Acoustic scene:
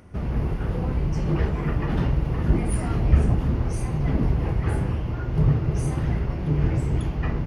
subway